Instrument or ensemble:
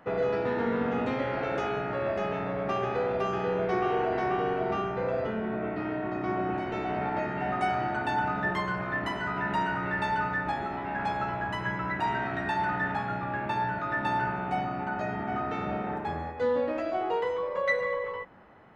solo piano